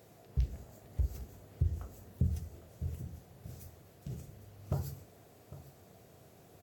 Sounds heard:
footsteps